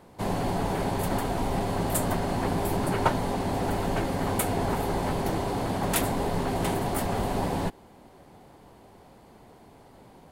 condenser clothes dryer
recorded using zoom h4n input via stereo mics. Post processed in Sony Sound Forge Audio Studio. 8kg dryer with a lot of washing including jeans, hence the loud clang.
laundry, clothes, dryer, washing, tumble, condenser-dryer, tumble-dryer, metal-button, under-clangers